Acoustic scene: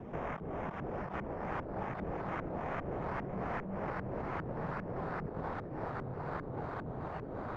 kitchen